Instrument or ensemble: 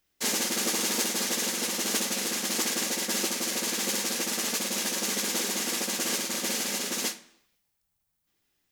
snare drum